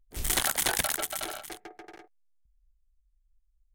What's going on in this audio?
Smashing a Wooden Container
This is for a video game I was making, but I figured it would be a good idea to share this with everyone.
This is supposed to be the sound of a wooden container being violently smashed open, such as a barrel or a box, or even possibly a wooden wall.
I borrowed a few sounds from the site, tweaked a little of course, and also added some powerful white noise effects to indicate a hard smash. With some layering with twigs cracking and pieces of wood falling on the floor, I think it sounds pretty authentic... or as authentic as it can get!